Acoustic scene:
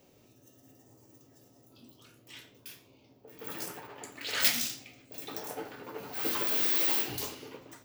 restroom